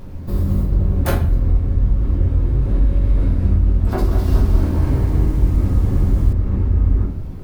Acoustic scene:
car